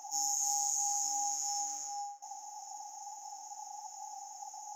light-beam-1
Sounds used in the game "Unknown Invaders".
alien, space, ship